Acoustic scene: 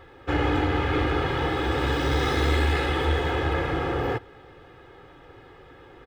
street